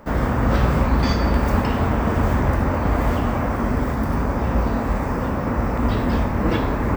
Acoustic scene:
residential area